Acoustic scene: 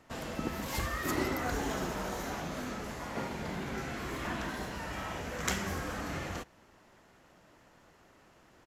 crowded indoor